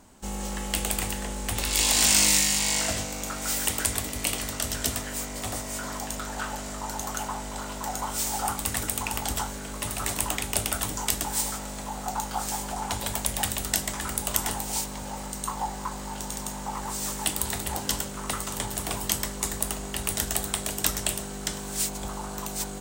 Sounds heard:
coffee machine, keyboard typing